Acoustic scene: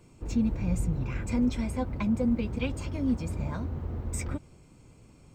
car